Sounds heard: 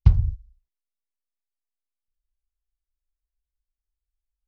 bass drum, drum, percussion, musical instrument, music